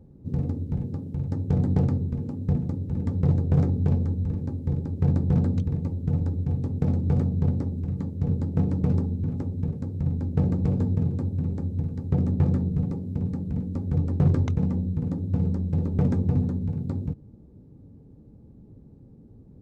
drum fragments music composition toolbox
fragments, composition, drum, music, toolbox